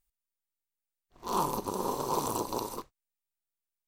Sip noise
This sound shows the annoying noise that some people do when they're drinking.